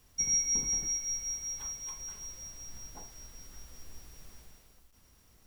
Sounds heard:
bell